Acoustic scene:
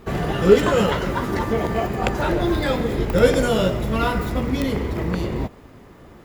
residential area